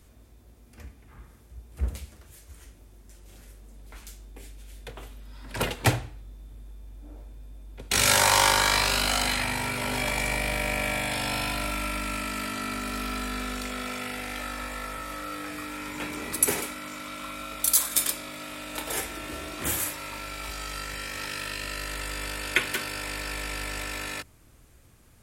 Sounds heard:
coffee machine, cutlery dishes, footsteps, wardrobe drawer open close